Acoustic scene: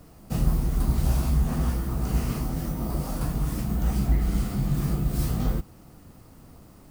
elevator